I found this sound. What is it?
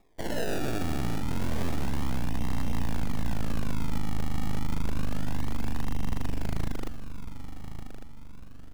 Recorded from a simple battery toy, were the pitch resistor is replaced by a kiwi!
From an Emmanuel Rébus idea, with Antoine Bonnet.